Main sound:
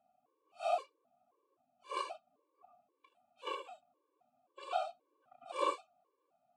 sniff